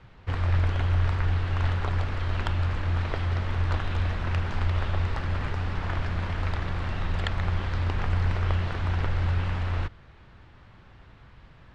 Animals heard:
Red-eyed Vireo